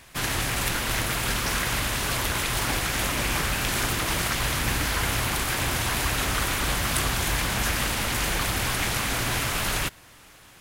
Rain, with some splashing and trickling sounds too. Recorded with 2 devices, an Olympus LS-14 digital handheld, and an Audio-Technica studio mic. The recordings were combined to give a wider stereo effect.